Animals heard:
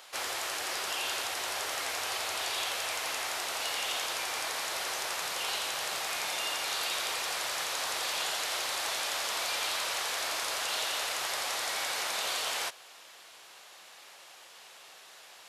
Red-eyed Vireo